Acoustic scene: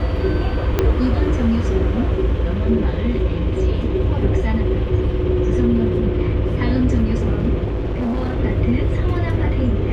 bus